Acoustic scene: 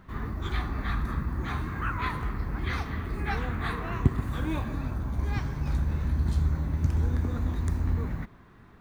park